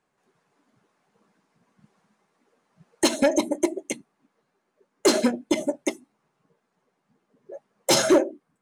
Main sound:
cough